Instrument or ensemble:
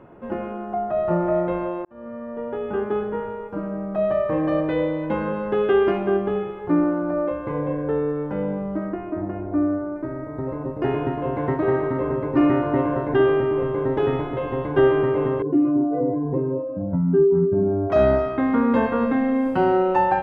solo piano